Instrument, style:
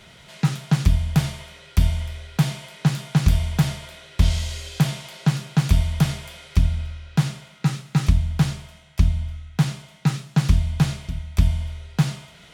drum kit, rock